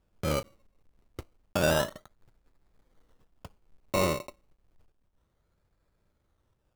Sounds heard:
burping and eructation